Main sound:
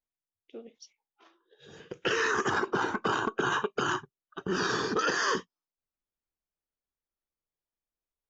cough